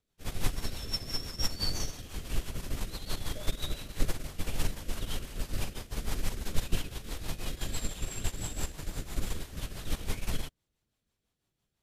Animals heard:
Black-throated Green Warbler, Blue-headed Vireo, Cedar Waxwing, Eastern Wood pewee, Wood Thrush